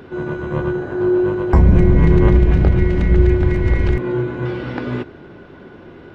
strings violin slow sample